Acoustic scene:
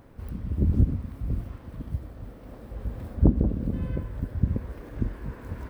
residential area